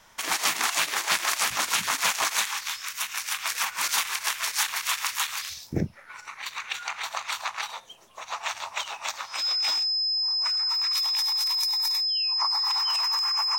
Tooth-brush bruising-teeth tooth brush brushing teeth vibrations toothbrush brushes cleaning
bruising-teeth, brush, brushes, brushing, cleaning, teeth, tooth, toothbrush, Tooth-brush, vibrations